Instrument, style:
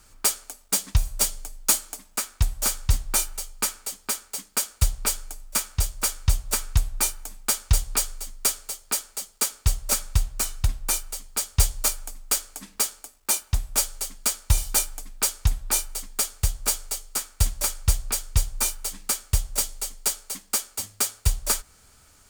drum kit, neworleans